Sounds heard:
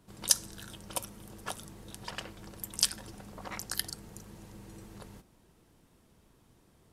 chewing and mastication